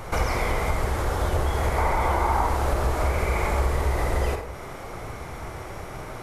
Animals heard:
Gray Catbird